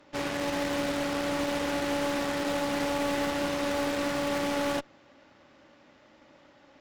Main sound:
fan